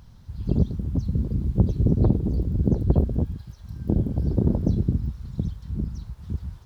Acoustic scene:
park